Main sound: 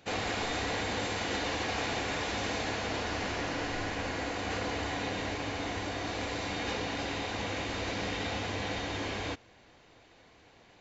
fan